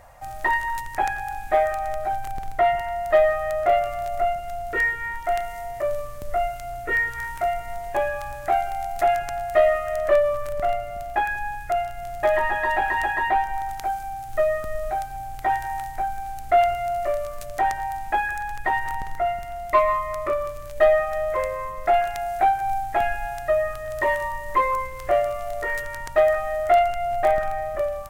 Linverno LP
Vivaldi's LInverno Largo Arranged to resemble LP sound.
analog, classic, classical, dark, dramatic, gloomy, Inverno, LP, midi, piano, vinyl, Vivaldi